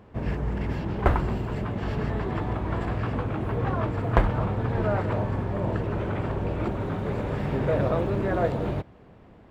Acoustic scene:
crowded indoor